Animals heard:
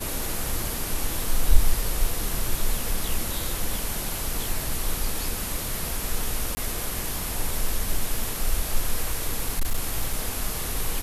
Eurasian Skylark